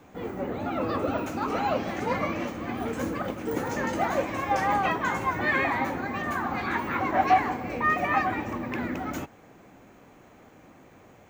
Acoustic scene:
residential area